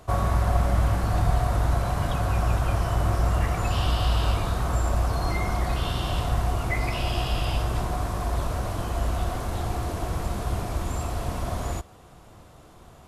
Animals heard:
European Starling, Red-winged Blackbird